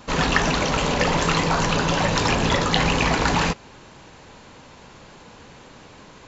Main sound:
pump